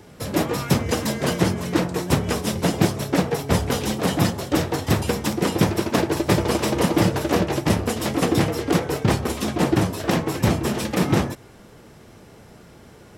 drum circle Tamtams5 Montreal, Canada
Canada, circle, drum, Montreal, Tamtams